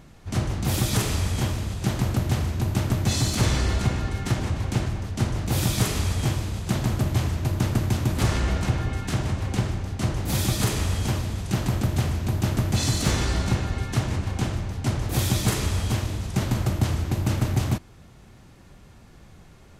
YOUR DAYS HAVE ENDED
A bell and cinematic percussion
Tools of choice, Jeager, Project sam
bell, chime, orchestral, percussion, tubular